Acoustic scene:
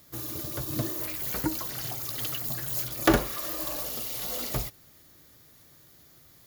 kitchen